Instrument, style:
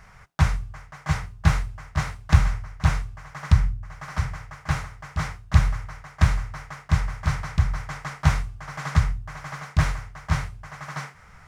drum kit, jazz